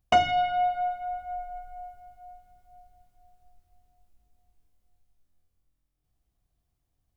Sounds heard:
piano, keyboard (musical), musical instrument, music